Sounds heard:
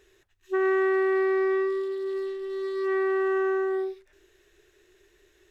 wind instrument and woodwind instrument, musical instrument, music